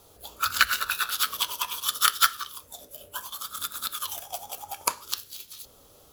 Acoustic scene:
restroom